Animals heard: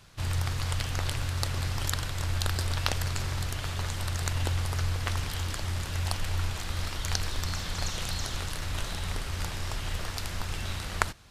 Ovenbird, Red-eyed Vireo